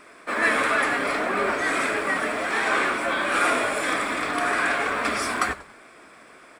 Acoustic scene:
restaurant